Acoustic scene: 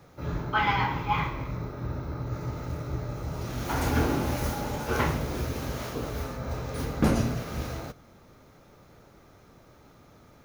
elevator